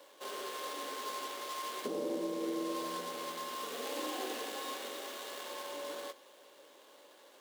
Sound from the River Don Engine located and demonstrated by a technician at the Kelham Island Museum in Sheffield. Recorded on May 27, 2018, with a Zoom H1 Handy Recorder.